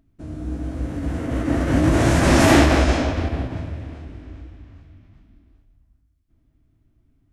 Shock Cluster Hit (120 BPM)
Cinematic Shock Cluster Hit
Cluster, Effect, Hit, Movie